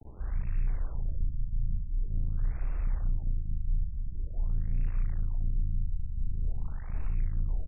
spaceship rumble bg3
made with vst instrument albino
rumble, fx, hover, soundscape, machine, dark, sci-fi, deep, electronic, energy, noise, emergency, background, pad, ambience, starship, engine, drone, impulsion, drive, futuristic, future, ambient, bridge, sound-design, atmosphere, Room, spaceship, effect, space